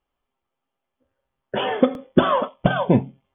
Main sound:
cough